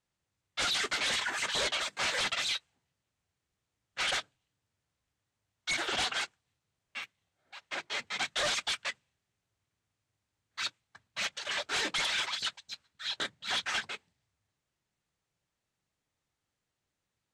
Sat in the back seat of a SUV with rubber floor mats when it had been raining. This tremendously annoying squeak happened, and so when we got to where we were going I recorded several on my Samsung phone.
floormat, noise, rubber, squeak